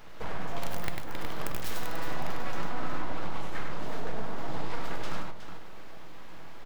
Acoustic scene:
crowded indoor